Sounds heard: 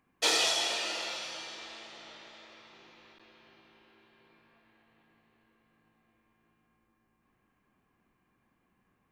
crash cymbal, cymbal, percussion, musical instrument, music